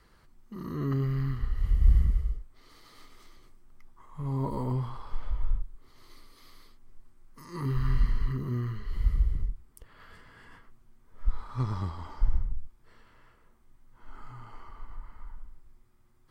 Sensual Breathing
I recorded myself breathing in a... almost sensual way, if you were thinking that. Enjoy! Recorded in Audacity using a Blue Snowball ICE microphone.